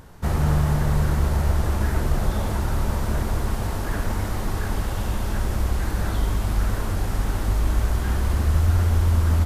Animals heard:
Blue-headed Vireo, Red-winged Blackbird